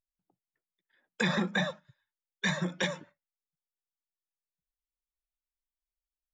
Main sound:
cough